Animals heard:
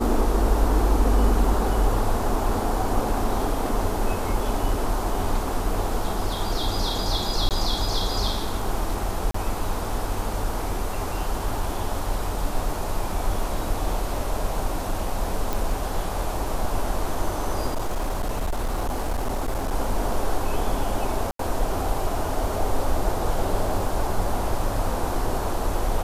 Black-throated Green Warbler, Hermit Thrush, Ovenbird, Swainson's Thrush